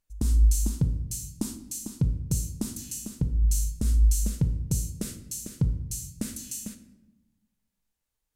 Just some beat